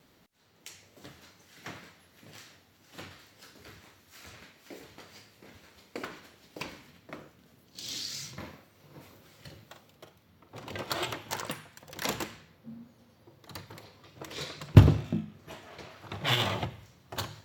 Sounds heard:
footsteps, window open close